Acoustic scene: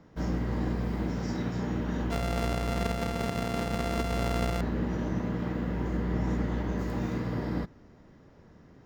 kitchen